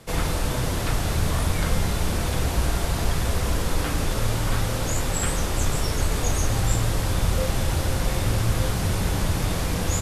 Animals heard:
Chestnut-capped Brushfinch